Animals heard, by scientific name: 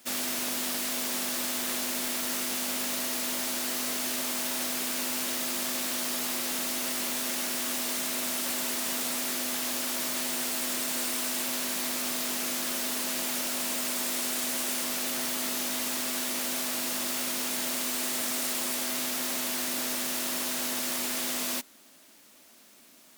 Chorthippus biguttulus